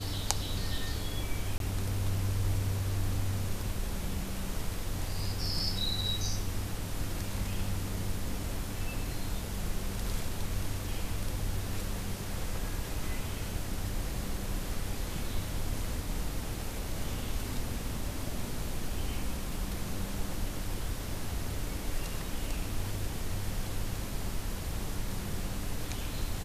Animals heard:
Black-throated Green Warbler, Hermit Thrush, Ovenbird, Red-eyed Vireo